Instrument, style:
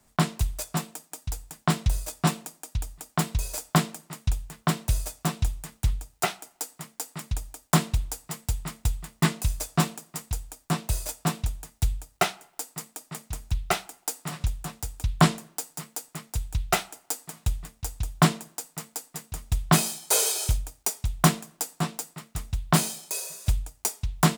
drum kit, funk